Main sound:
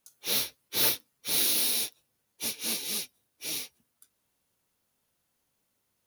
sniff